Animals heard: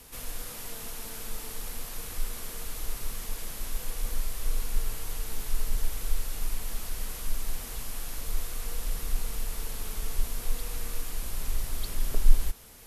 House Finch